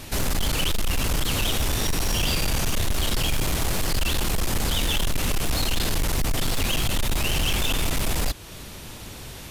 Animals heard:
Black-throated Green Warbler, Great Crested Flycatcher, Red-eyed Vireo